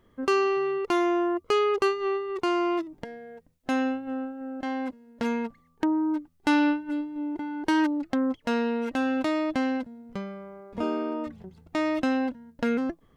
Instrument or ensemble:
acoustic guitar